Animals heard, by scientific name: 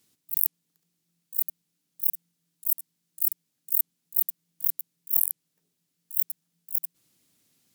Metrioptera buyssoni